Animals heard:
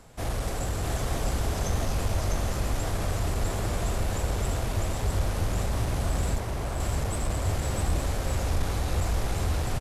Black-capped Chickadee